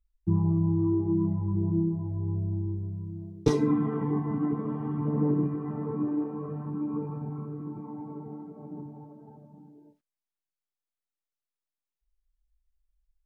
Hypo-Strings-150bpm
Low-budget Synth-String loop.
Nothing special.
synthetic, electronic, synth, synthesizer, loop, 150bpm, electro, string, soft